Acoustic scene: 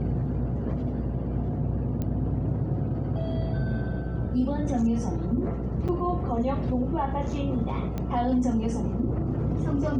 bus